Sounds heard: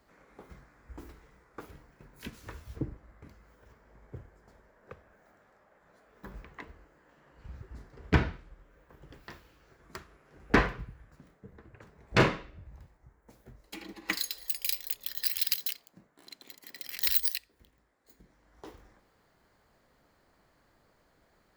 footsteps, keychain, wardrobe drawer open close